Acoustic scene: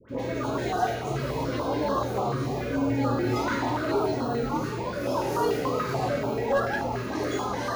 crowded indoor